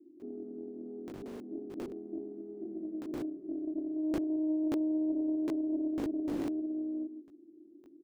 This sound was recorded at some point in 2012, possibly earlier, using the iPad app AniMoog, a Roland 550W Keyboard Amp, the DM1 App for the iPad, an M-Audio PreAmp, and MultiTrack Recording Software: Sonar 6 Studio.